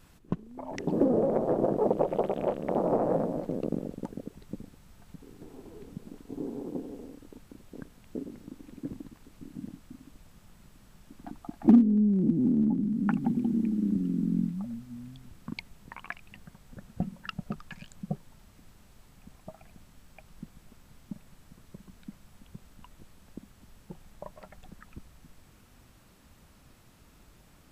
belly monologue stereo
If anybody can interpret Belly, the original ancient language of the human torso, please share your insights.I always wanted to know what it is saying, and linguaphone doesn't have a Belly-course for the offering.